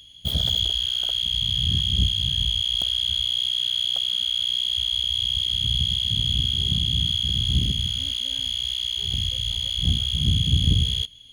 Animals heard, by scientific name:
Gryllotalpa vineae